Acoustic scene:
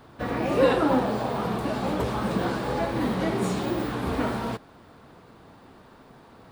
crowded indoor